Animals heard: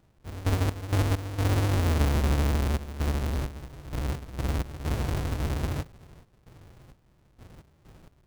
Gray Catbird